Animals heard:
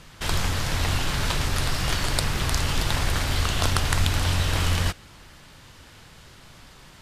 Red-eyed Vireo